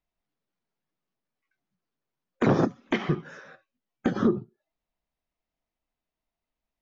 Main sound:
cough